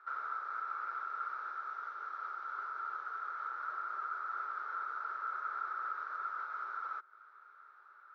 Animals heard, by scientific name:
Magicicada septendecula